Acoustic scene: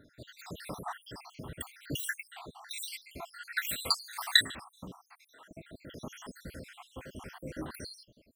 restaurant